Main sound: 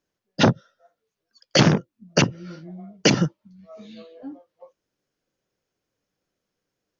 cough